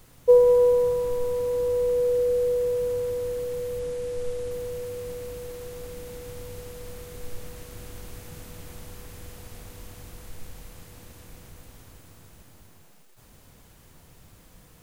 upright choiseul piano multisample recorded using zoom H4n
piano, multisample, choiseul, upright